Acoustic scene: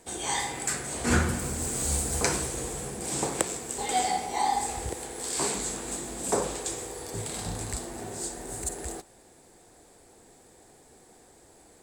elevator